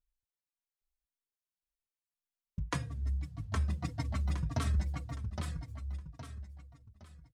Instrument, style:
drum kit, funk